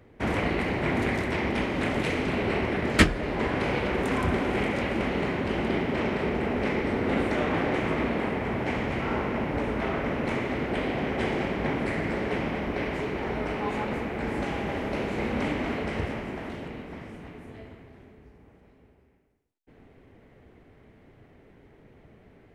808 Russell Square train 2
A tube train arrives and leaves. The classic announcement "please stand clear of the closing doors". The sound of a suitcase being wheeled along the platform. Recorded in the London Underground at Russell Square tube station.